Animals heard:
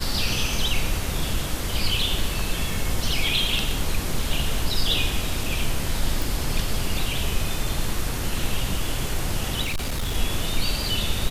Black-throated Blue Warbler, Eastern Wood pewee, Red-eyed Vireo, Wood Thrush